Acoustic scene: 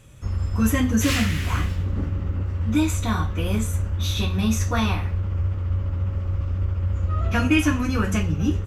bus